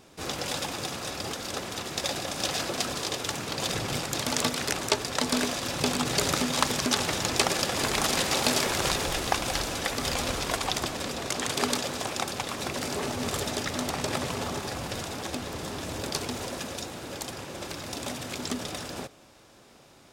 210908 Hail, heavy rain wind, on roof, mono, TORONTO 3am
Hail on roof, windy storm, mono. Audio Technica AT875r.
hail, rain, storm, weather, wind